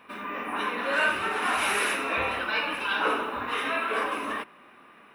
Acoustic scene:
cafe